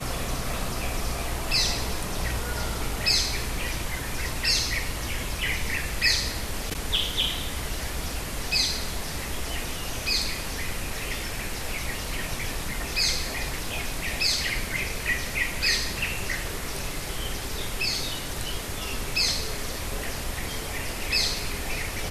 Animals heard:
Gray-throated Barbet, Yellow-whiskered Greenbul